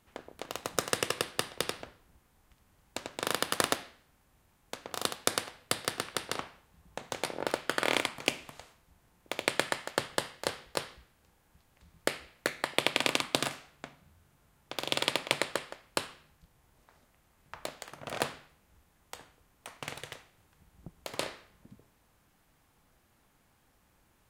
Creaking Wooden Floor
Wooden Creaking on some floor movement. Slow and faster. Best for horror scenes or ambient for a wooden ship.